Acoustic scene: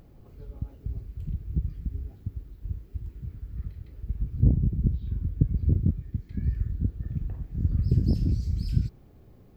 park